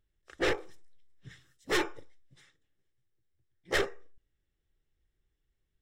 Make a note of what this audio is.
Medium-sized dog barking.